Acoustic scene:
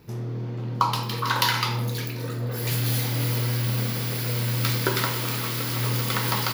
restroom